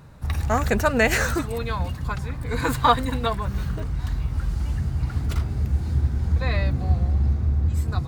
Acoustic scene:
car